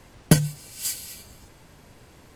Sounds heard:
fart